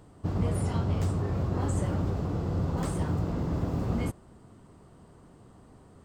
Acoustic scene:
subway